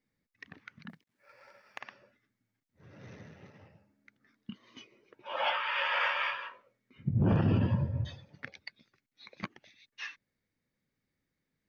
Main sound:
sigh